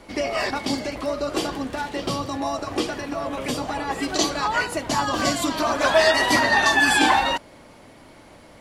marcha de las putas y maracas 06 - ambiente general
Conversaciones de la gente se adornan con un rap subversivo.
marcha, silvestri, leonor, protest, street, gritos, protesta, crowd, rap, calle, santiago, chile, maracas, putas